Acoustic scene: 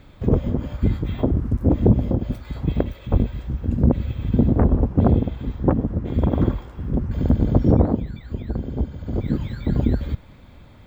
residential area